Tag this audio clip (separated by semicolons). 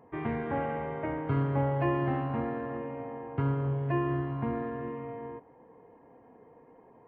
ambience; japan; loop; music; Piano; song; string; summer